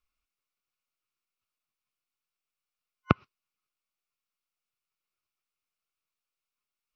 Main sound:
cough